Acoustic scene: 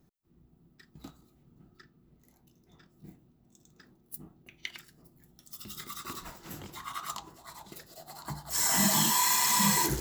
restroom